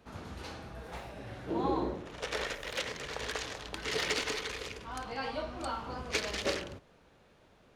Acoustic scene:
cafe